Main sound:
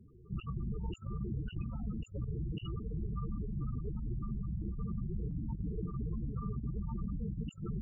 valve